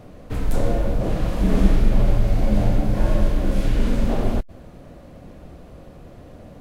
Someone walking on metal stairs in a pretty big basement. Recorded with Rode NT4 + Zoom H4.